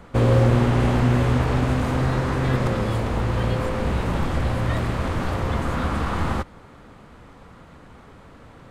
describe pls
crossroad Jukova st. - Dumskaya st. (Omsk)
Crossroad on Jukova - Dumskaya streets at 02pm. Noise of cars. Omsk, Russia. Recorded 25.09.2012.
street, cars, traffic, crossroad, Omsk, noise, city, trafficlight, Russia